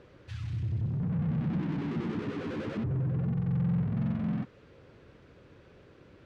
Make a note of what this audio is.
Sample taken from Volca FM->Guitar Amp.